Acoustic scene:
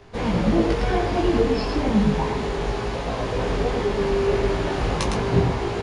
bus